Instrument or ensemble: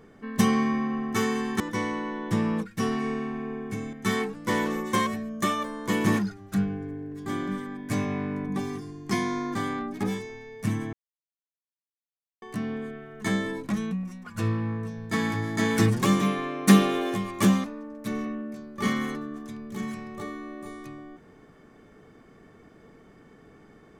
acoustic guitar